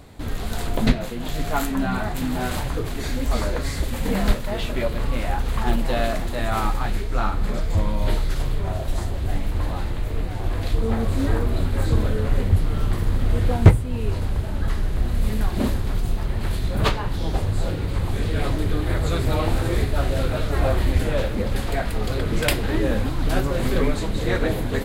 Sloane Square - Peter Jones Dept store